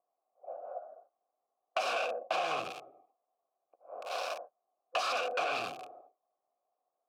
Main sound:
cough